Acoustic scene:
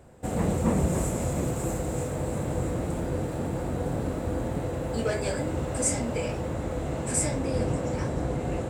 subway